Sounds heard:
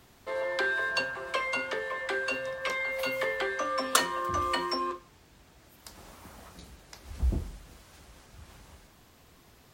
light switch, phone ringing